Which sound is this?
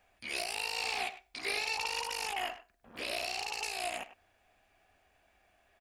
Zombie - subject C - zombie brat - crying.
Alien, Creature, Cry, Design, Fi, Fiction, Fiend, Ghoul, Horror, Monster, Sci, Science, Sci-Fi, Sound, Vocal, Voice, Zombie